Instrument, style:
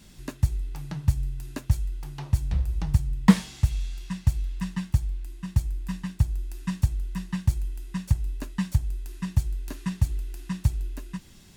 drum kit, afrobeat